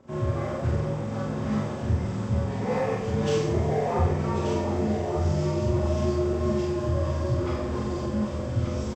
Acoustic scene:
park